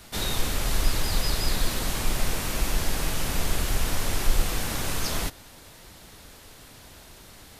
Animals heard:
Mountain Chickadee, Yellow-rumped Warbler